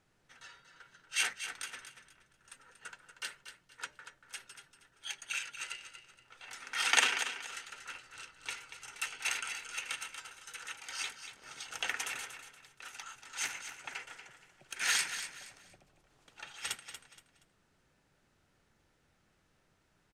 Cloths hangers closet
Clothing on hangers. Hangers rattling and sliding.
closet, hangers, rattling, sliding